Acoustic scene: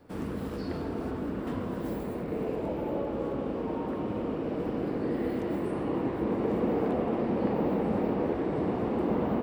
subway station